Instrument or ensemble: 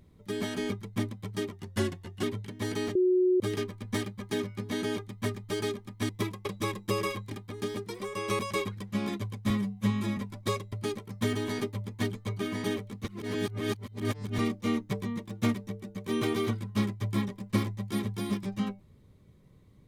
acoustic guitar